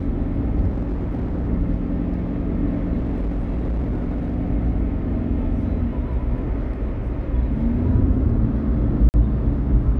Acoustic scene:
car